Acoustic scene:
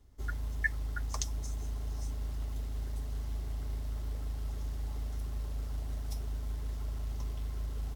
car